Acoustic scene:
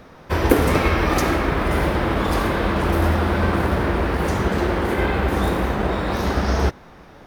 park